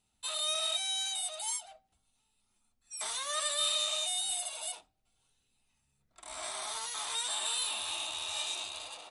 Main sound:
trumpet